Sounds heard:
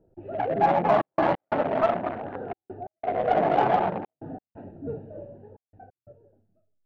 crowd, laughter, human group actions, human voice